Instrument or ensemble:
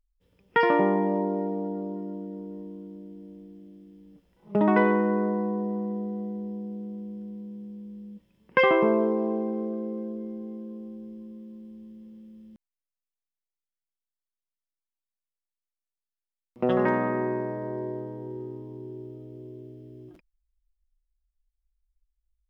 electric guitar